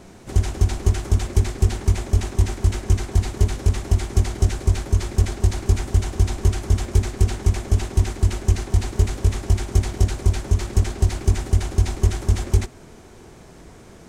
chitty bang sound tickling loop
A processed sound from "erdie lanz bulldog tractor engine outside" with looping on the tickle
chitty, outside, ralent, tractor, bucle, starting, lanz, loop, acceleration, engine